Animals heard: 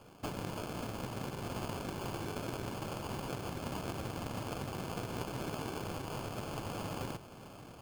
Black-throated Blue Warbler, Ovenbird, Tufted Titmouse